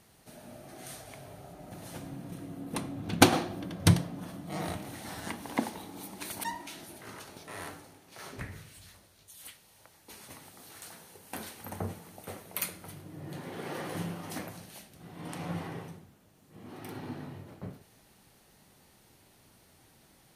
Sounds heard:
door open close, footsteps, wardrobe drawer open close